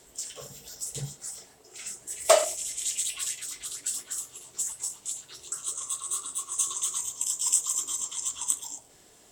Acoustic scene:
restroom